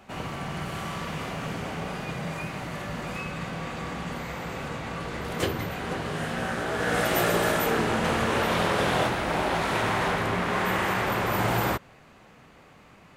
SonicSnaps-IDES-FR-street
The street in front of IDES.
A motorbike and an open top bus full of tourists passed by.
Paris, street, FranceIDES